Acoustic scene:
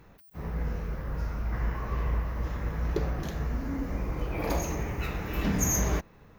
elevator